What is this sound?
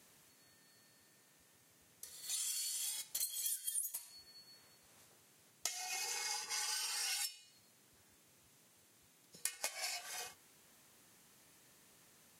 knife-scrapes
A big kitchen knife and a metal spatula sliding along various other metal objects in the kitchen. Good for foley use, but could also serve as horror FX with some processing. Recorded with an Olympus LS-5.
noises, scrapes, knife, kitchen, metal